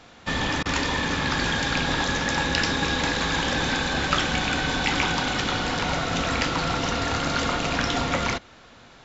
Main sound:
pump